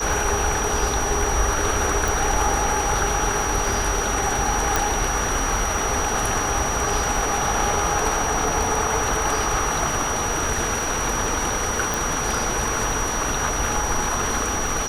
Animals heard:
American Woodcock